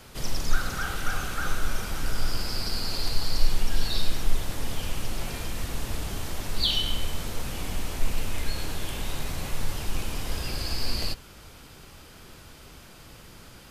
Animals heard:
American Crow, American Robin, Blue-headed Vireo, Chimney Swift, Eastern Wood pewee, Pine Warbler